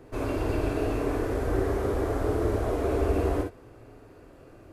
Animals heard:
American Robin